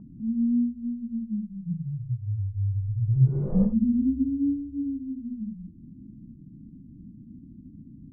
Weird wobbling synth noise
creepy, experimental, noise, odd, scary, sinister, strange, synth, voice, weird, wobbling